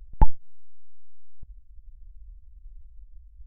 Click Generic Neutral Static Sound
UI sound effect. On an ongoing basis more will be added here
And I'll batch upload here every so often.
Static, Third-Octave, UI, SFX, Sound, Neutral, Generic, Click